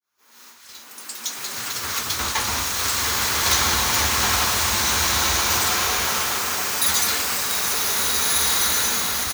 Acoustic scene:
kitchen